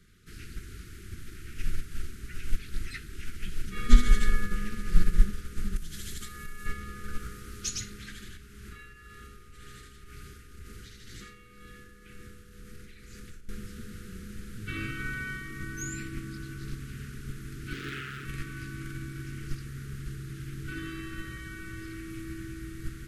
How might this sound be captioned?
Paderborn 9 o'clock
9 o'clock in the Paderborn's suburb "Auf der Lieth". Birds in the distance, street noise very far away, church bell of Sankt Hedwig rings 9 o'clock.
Recorded with ZOOM H1 and only normalized later.